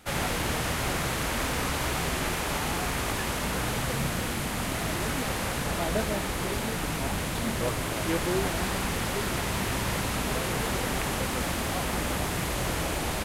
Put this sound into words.
9/11 Memorial Fountains, New York
field-recording, fountain, new-york, water-fountain